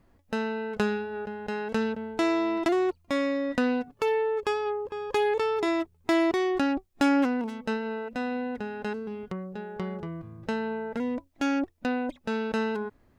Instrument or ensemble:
acoustic guitar